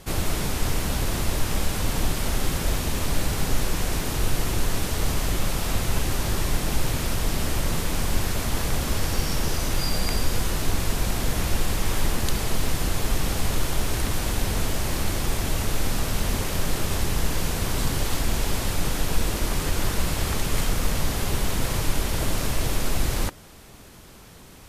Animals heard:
Black-throated Green Warbler